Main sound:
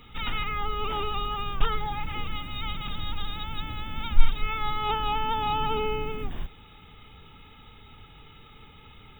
mosquito